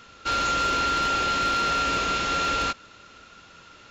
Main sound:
pump